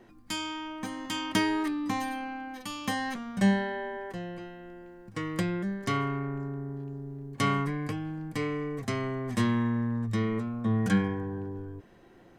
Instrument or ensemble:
acoustic guitar